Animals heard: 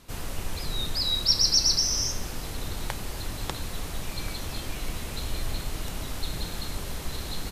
Black-throated Blue Warbler, Downy Woodpecker